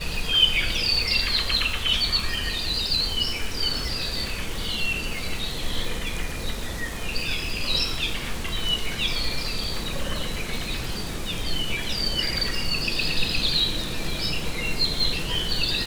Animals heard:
Apapane, Hawaii Akepa, Iiwi